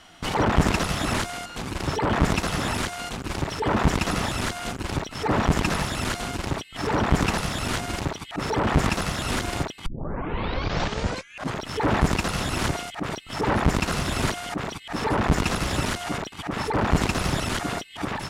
rhythmic bright burble n glitch
Casio CA110 circuit bent and fed into mic input on Mac. Trimmed with Audacity. No effects.